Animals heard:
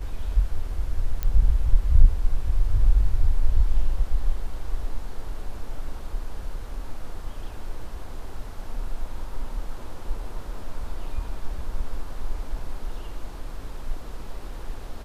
Red-eyed Vireo